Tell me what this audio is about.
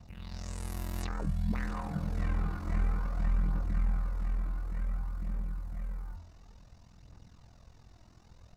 Abduction Single Bass
Created bass with Juno 60 (long sample)
bassline, juno